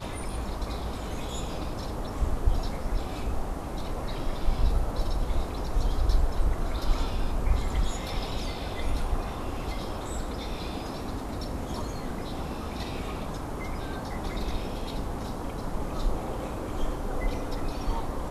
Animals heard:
Canada Goose, Common Grackle, Red-winged Blackbird